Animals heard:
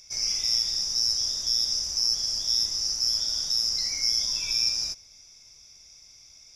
Hauxwell's Thrush, Screaming Piha, unidentified bird